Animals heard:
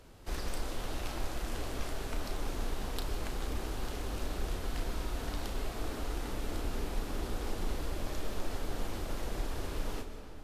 American Redstart